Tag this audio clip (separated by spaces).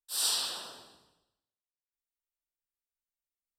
alien big boss cartoon purge rpg traitor